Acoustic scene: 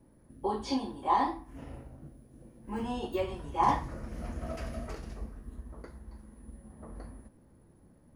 elevator